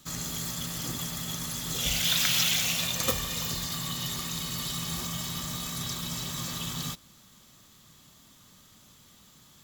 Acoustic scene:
kitchen